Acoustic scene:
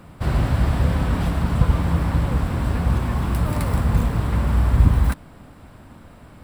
residential area